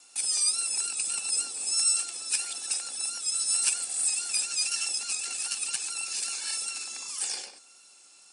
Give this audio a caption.
OP Bohrer 17
Geräusche aus einem Operationssaal: Drill noise with clinical operating room background, directly recorded during surgery
surgery, Theater, clinical, Ger, OP, Klinischer, Operationssaal, noise, Operating, OR, usche